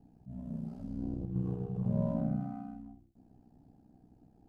Giant breathing 3
One in the series of short clips for Sonokids omni pad project. It is a recording of Sea organ in Zadar, spliced into 27 short sounds. A real giant (the Adriatic sea) breathing and singing.
breathing, field-recording, giant, sea-organ, sonokids-omni